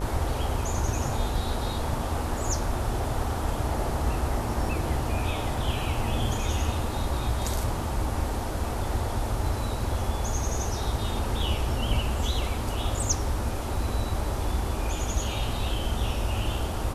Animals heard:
American Robin, Black-capped Chickadee, Northern Cardinal, Scarlet Tanager